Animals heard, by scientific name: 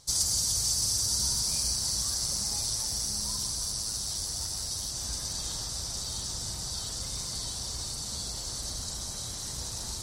Neotibicen pruinosus